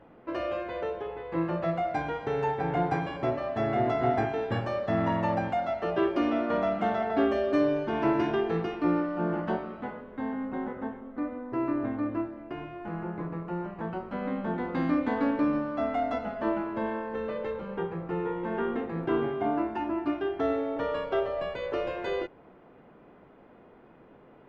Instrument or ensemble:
solo piano